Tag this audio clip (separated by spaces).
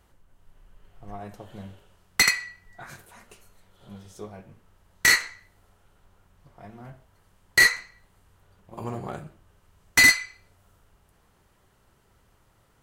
ansto glass en clink bier chink flaschen glasses beer prosten cheers prost klirr